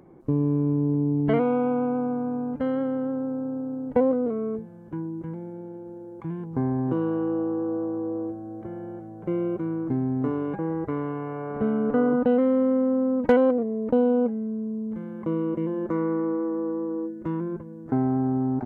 Dmajor folktheme 90bpm
chords, Dmajor, guitar, guitar-chords, rhythm-guitar